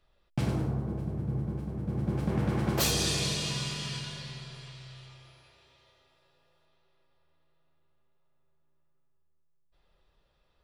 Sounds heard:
drum, percussion, musical instrument, music